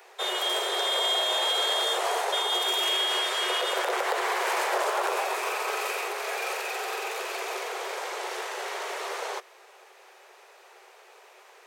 Loud city ambient 01
ambience, Budapest, car, cars, city, field-recording, horn, noise, street, traffic